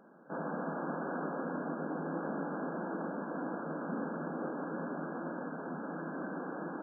porto 22-05-14 10am sea recorded from a distance
Breaking waves recorded from a 100m distance. Some engines and birds can be heard
atlantic, beach, binaural, field-recording, ocean, rock, sand, sea, sea-side, spring, storm, surf, tide, water, wave, waves, wind